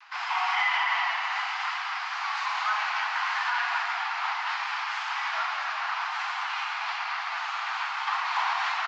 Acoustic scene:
subway station